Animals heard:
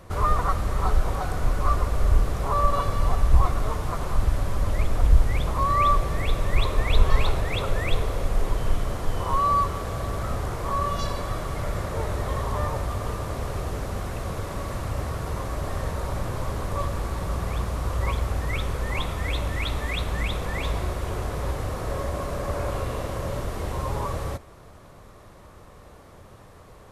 Canada Goose, Northern Cardinal